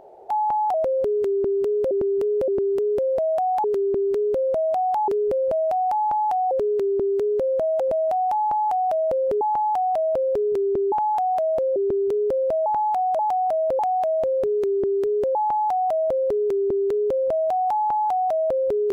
Created using Audacity
200ms intervals